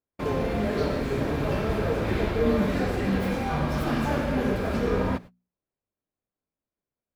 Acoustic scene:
cafe